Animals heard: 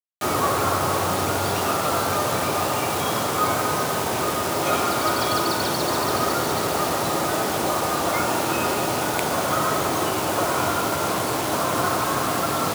Swamp Sparrow, Wood Thrush